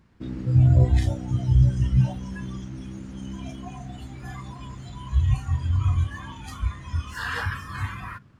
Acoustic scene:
residential area